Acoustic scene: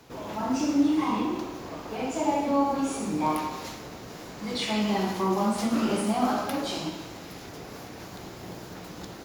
subway station